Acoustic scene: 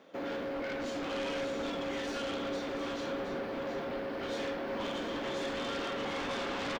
bus